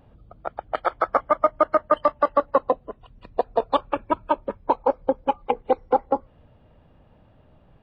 Evil laugh
I recorded this with my android phone & a voice app, although this is not a voice. Truthfully.
laugh, oh, scary, devils, laughs, entity, laughing, turns, devil, evil, bad, normal, uh